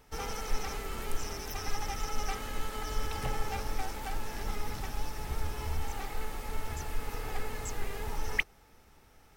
Quail callings, cicadas and Sandwasps in background. Sennheiser ME66 > Shure FP24 > iRiver H120 (rockbox)/ canto de codorniz, con chicharras y Bembix al fondo